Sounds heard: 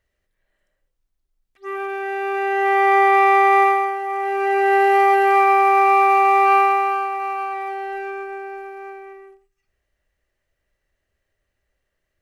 wind instrument and woodwind instrument, musical instrument, music